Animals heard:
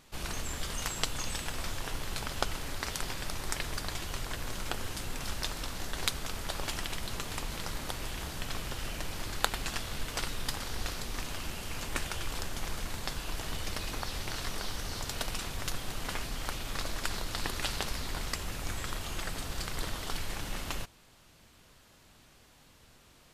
Blackburnian Warbler, Ovenbird